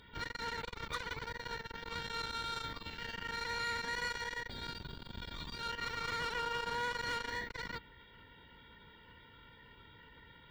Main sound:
mosquito